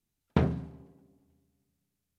samples in this pack are "percussion"-hits i recorded in a free session, recorded with the built-in mic of the powerbook
bass-drum, bassdrum, drums, unprocessed